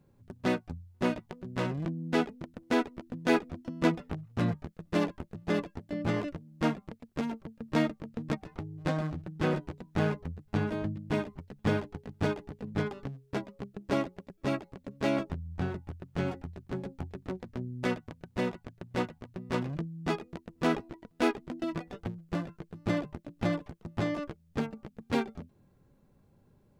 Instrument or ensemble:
acoustic guitar